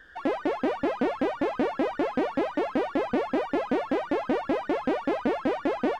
eventsounds3 - PAC!1
This Sound i made half a year ago in Psycle (freeware)
bootup, click, clicks, desktop, effect, event, game, intro, intros, sfx, sound, startup